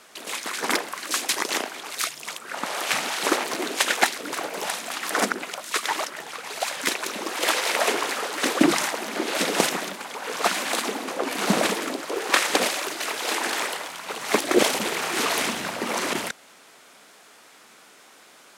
walking on shallow water. Shure WL183, Fel preamp, PCM M10 recorder. Recorded in an inlet near Las Negras (Almeria, S Spain)